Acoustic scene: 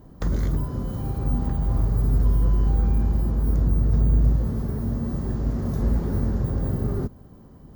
bus